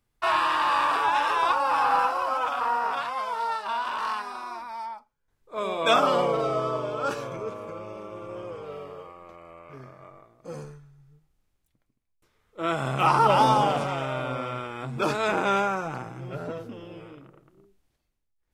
Group of fighters being sad over their loss.
english, game, character, scream, loser, chant, game-voice, sad, loss, vocal, group, speak, language, animal, cartoon, shout, victory, voice